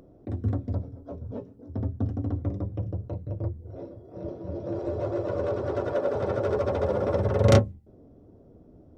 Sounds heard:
tap